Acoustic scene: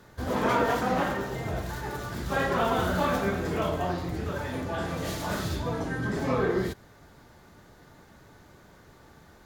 crowded indoor